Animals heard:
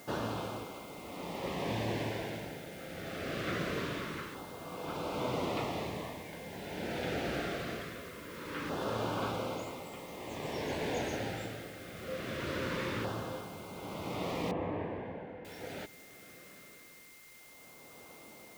Chestnut-capped Brushfinch